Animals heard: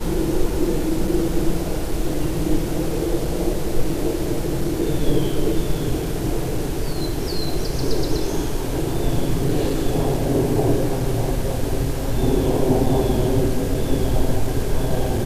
Black-throated Blue Warbler, Blue Jay